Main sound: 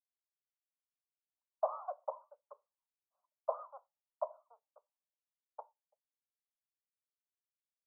cough